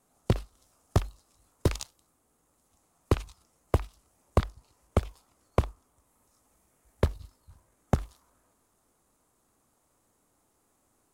Stone Strike/Hit
hit, impact, strike, stone